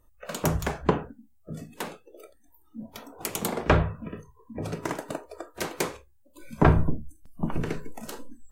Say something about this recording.
A collection of creaking wood sounds.
Creak, Haunted, Wood